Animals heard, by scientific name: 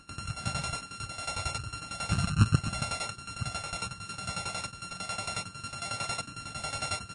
Stenobothrus lineatus